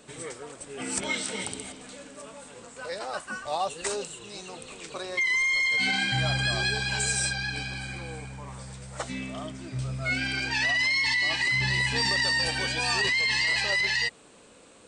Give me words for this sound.
Man plays a song on a leaf from a nearby bush
Recorded at a Romanian Spring Festival in Lilburn, Georgia.
stage, performance, field, recording, romanian, live, festival, music